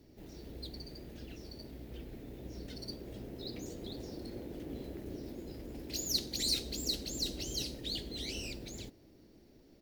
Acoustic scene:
park